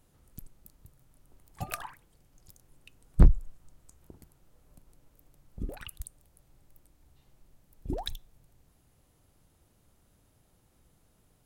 more bubble blubs.
blub, bubble, bubbles, water